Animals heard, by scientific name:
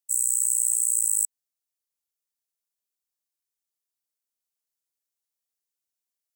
Tettigonia caudata